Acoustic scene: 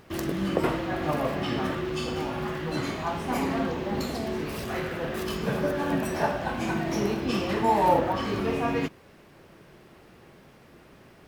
crowded indoor